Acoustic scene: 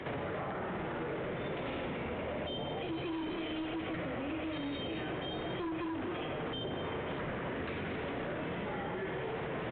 subway station